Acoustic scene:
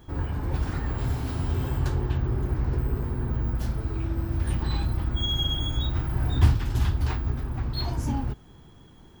bus